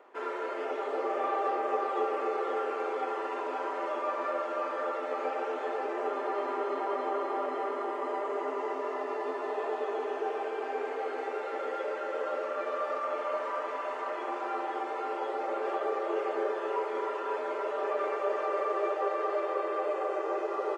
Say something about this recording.
Pad, created for my album "Life in the Troposphere".